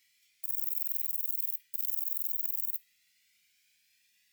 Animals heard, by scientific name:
Bicolorana bicolor